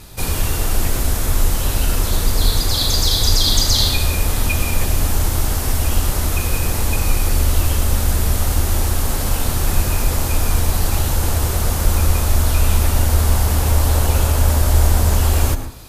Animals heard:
Black-and-white Warbler, Blue Jay, Ovenbird, Red-eyed Vireo